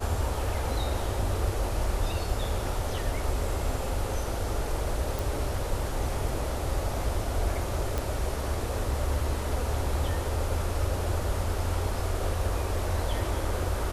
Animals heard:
Gray Catbird, unidentified bird